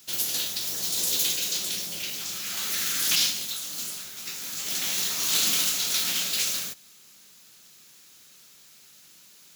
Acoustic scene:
restroom